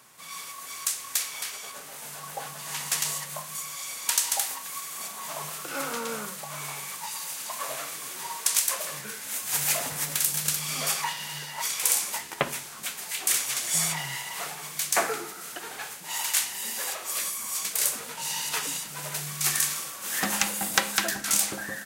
This sound has been produced with different objects like tubes, bottles and plastics to imitate the sound of the wind that we have in our region: the Tramuntana wind. We are inspired by the picture "Noia a la Finestra" by Salvador Dalí, so we produce also the sound of the sea, the crunch of the boats and the windows, etc. This is the recording from one specific corner of the class. There are some more, so we can have as a result of this pack, a multi-focal recording of this imaginary soundscape. We recorded it in the context of a workshop in the Institut of Vilafant, with the group of 3rEso C.
3rESO-C, Institut-Vilafant, crunch, sea, seagulls, tramuntana, wind, workshop